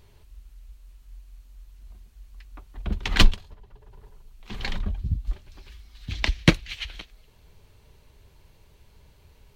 Refridgerator or Car door
Me opening a refrigerator door